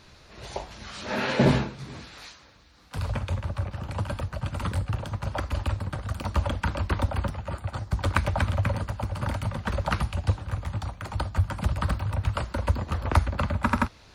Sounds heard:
keyboard typing